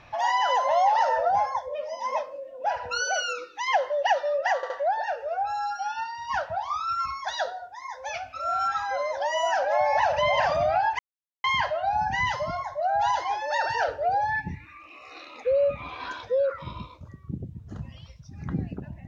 Recorded with an Alcatel OneTouch Flint at a Gibbon sanctuary in southern California. Gibbons are matriarchal, and each group has its own call. You can hear some other visitors of the sanctuary in addition to the gibbon calls.